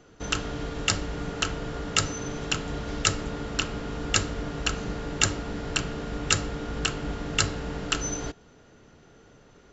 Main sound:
valve